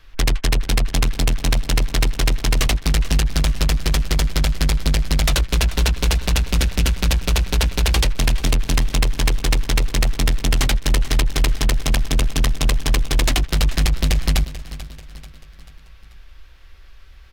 Dangerous Stab (Loop) made in Serum